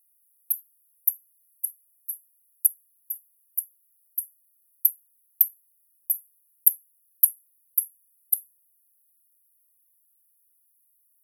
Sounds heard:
insect, wild animals, animal